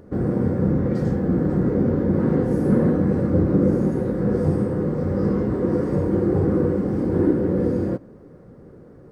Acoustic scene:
subway